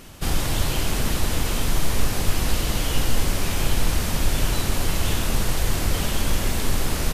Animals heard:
Red-eyed Vireo